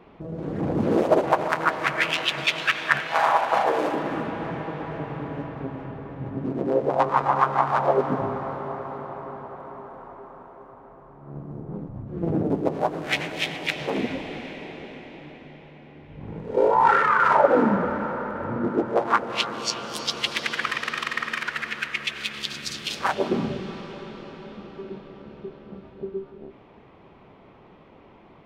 ESERBEZE Granular scape 03
This sample is part of the "ESERBEZE Granular scape pack 1" sample pack. 4 minutes of weird granular space ambiance.
space, reaktor, electronic, drone, granular, effect, soundscape